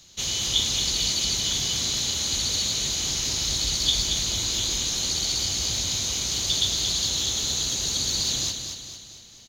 Nan Doi Phu Kha Night 01
Recorded at Doi Phu Kha National Park, Nan province, Thailand at 7-8 pm, night-time insects and natural ambiance.
With Sony PCM D100 + built-in Mics.
Ambiance, Ambiant, Asia, Background, Countryside, Crickets, Field-Recording, Jungle, Mountain, Nature, South-East, Thailand, Tropical